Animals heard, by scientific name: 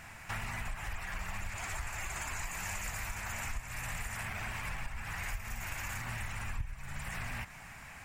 Chorthippus biguttulus